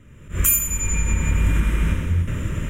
13 Campana timbre Hotel IPIALES2
field-recording, grabacion-de-campo, paisaje-sonoro, pasto-sounds, proyecto-SIAS-UAN, SIAS-UAN-project, sonidos-de-pasto, soundscape